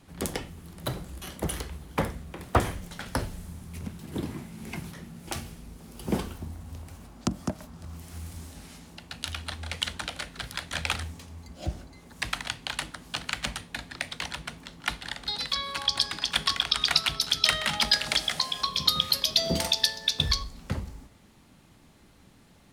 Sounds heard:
footsteps, keyboard typing, phone ringing